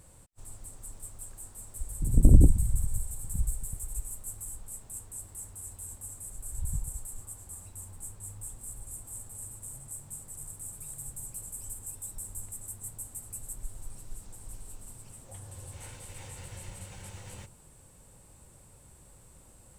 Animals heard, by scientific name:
Yoyetta celis